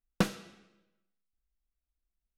BMDK SNARE 001
Various snare drums, both real and sampled, layered and processed in Cool Edit Pro.
drum, processed, sample, snare